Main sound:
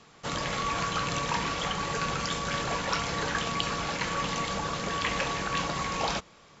pump